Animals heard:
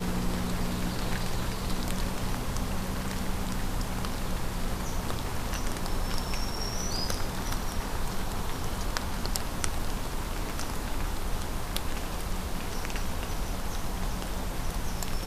Black-throated Green Warbler, Ovenbird, Red Squirrel